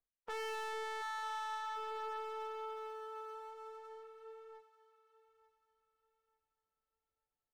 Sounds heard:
trumpet, brass instrument, musical instrument, music